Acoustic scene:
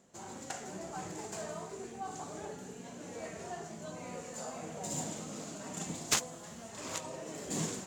cafe